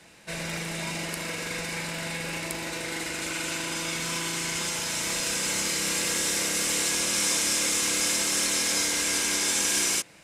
Walking through the streets of central Gothenburg to record urban sounds, I happen across a construction site. I walk past it and onwards to record footsteps on the pavement and eventually some light traffic and trams. Recorded with iAudio X5 internal mic.